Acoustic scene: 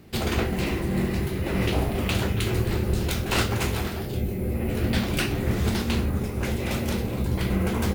elevator